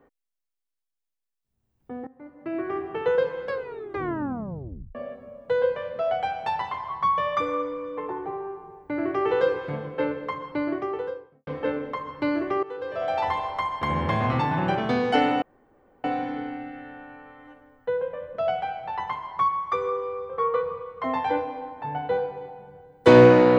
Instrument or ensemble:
solo piano